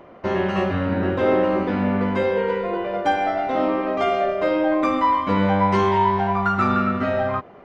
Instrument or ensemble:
solo piano